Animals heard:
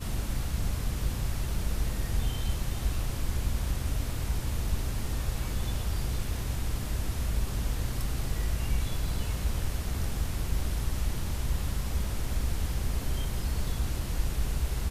Hermit Thrush